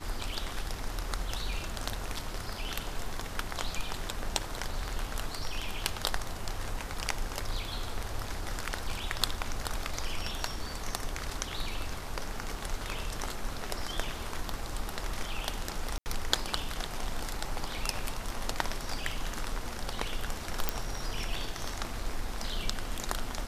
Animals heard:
Black-throated Green Warbler, Red-eyed Vireo